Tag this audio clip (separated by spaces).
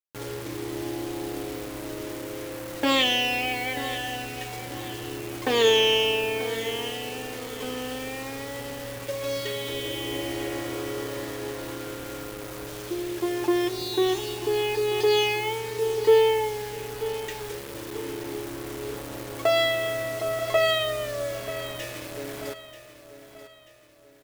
improvised Sitar